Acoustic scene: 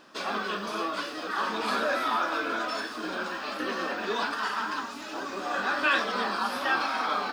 restaurant